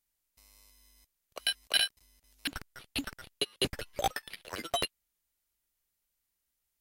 Circuit bent (dyslexic friendly) speak and spell toy transferred to computer via handy headphone output